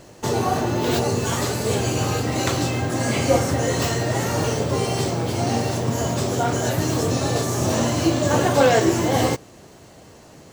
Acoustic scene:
restaurant